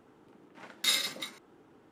FX - posar cubierto en plato